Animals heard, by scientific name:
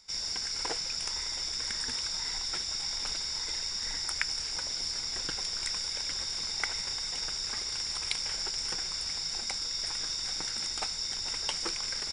Boana albopunctata